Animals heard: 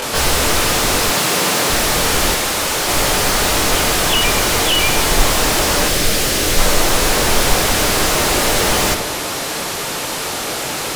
American Robin